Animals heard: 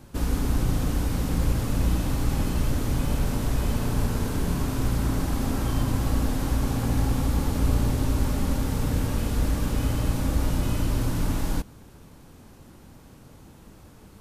Hermit Thrush, Red-breasted Nuthatch